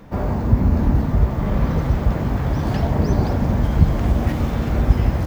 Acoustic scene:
park